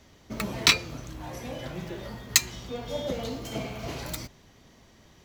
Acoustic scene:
restaurant